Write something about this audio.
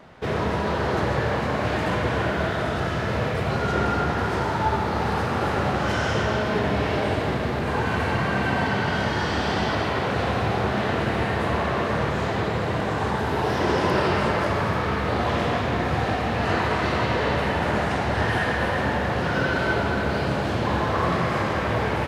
NPM07CorridorWestOfEastCourtE Still
Part of the Dallas Toulon Soundscape Exchange Project. A recording of the corridor just west of the east court at NorthPark Mall in Dallas, TX on a Saturday afternoon (about 2-3pm). Unfortunately, there is a bit of reverberation, but there aren’t many places in NorthPark Mall that don’t have it. Recorded with a Zoom H1 Handy Recorder on tripod facing east. Density: 7 Polyphony: 2 Busyness: 5 Order to Chaos: 3
tx, mall, west, northpark, field-recording, corridor, east, texas, dallas, court